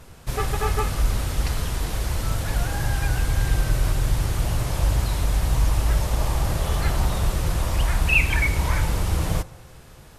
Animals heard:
Common Bulbul